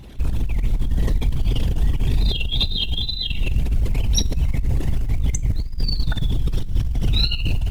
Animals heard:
Blue Jay, Eastern Wood pewee, Hairy Woodpecker, Rose-breasted Grosbeak, Veery